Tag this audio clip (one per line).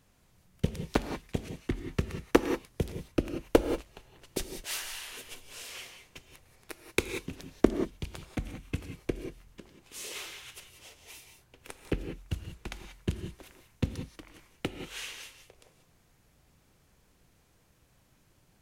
dancing
percussive
hard-surface
bare-feet
Feet